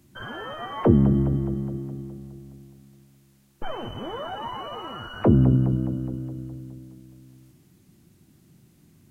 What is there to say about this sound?
join us
playing with analogue kit
analogue, bass